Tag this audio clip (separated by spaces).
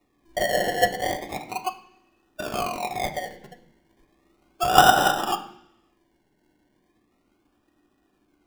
moan groan